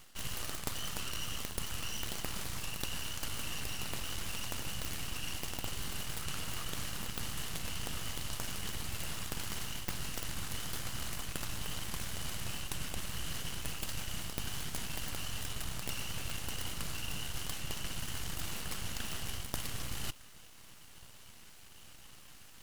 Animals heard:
Canada Goose